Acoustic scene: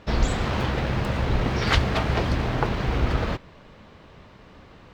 park